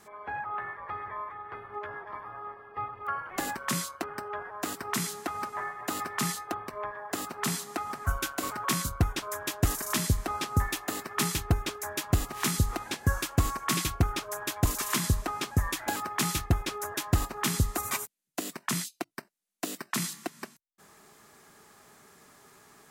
cool music made by me 5
this is some cool awesome music made in garageband :)
awesome, cool, free, music